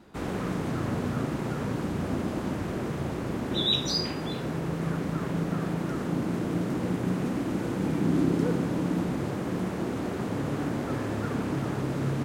cr dry forest 02
An ambient field recording from a lower elevation dry forest near Monteverde Costa Rica.
Recorded with a pair of AT4021 mics into a modified Marantz PMD661 and edited with Reason.
tropical, ambient, birds, nature, birdsong, wind, forest, outside, field-recording, costa-rica, animals